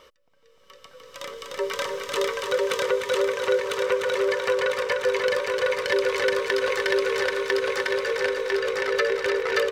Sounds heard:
wind chime, chime, bell